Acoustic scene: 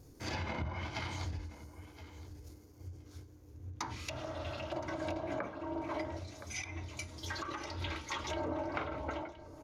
kitchen